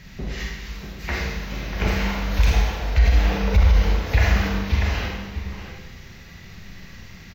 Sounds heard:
door open close, footsteps